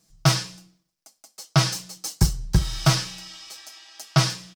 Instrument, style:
drum kit, hiphop